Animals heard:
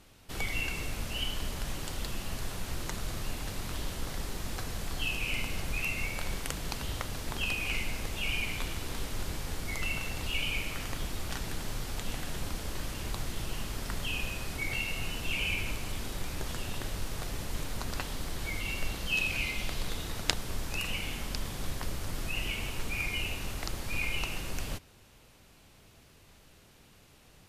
American Robin, Ovenbird, Red-eyed Vireo